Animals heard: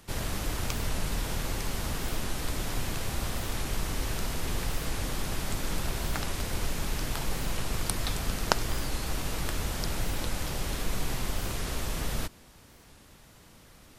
Black-throated Green Warbler